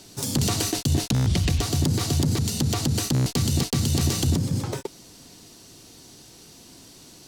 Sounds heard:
drum kit, percussion, musical instrument, music